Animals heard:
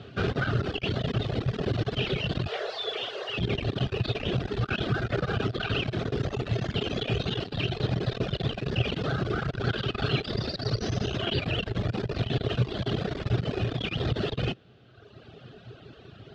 American Crow, Black-and-white Warbler, Black-throated Blue Warbler, Ovenbird, Red-eyed Vireo, Wood Thrush